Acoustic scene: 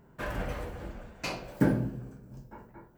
elevator